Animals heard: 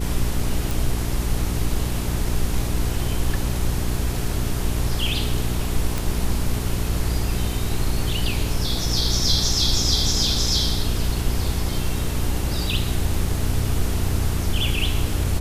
Eastern Wood pewee, Hermit Thrush, Ovenbird, Red-eyed Vireo